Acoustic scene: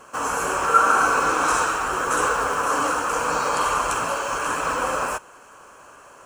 subway station